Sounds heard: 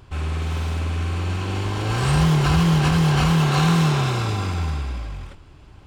car passing by, idling, car, motor vehicle (road), vehicle, engine